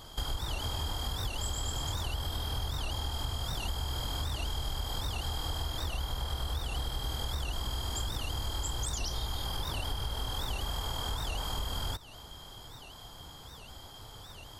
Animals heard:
Black-capped Chickadee